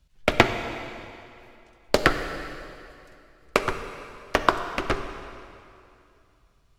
More steps but these end in a higher pich.
foley, rhythm, steps